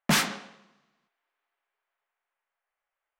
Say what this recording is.
a snare sample I made based off a DM5 and a 707 snare sample as a base alongside lots of processing!